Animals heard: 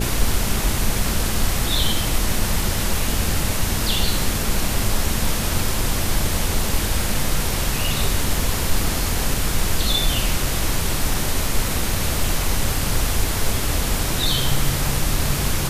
Blue-headed Vireo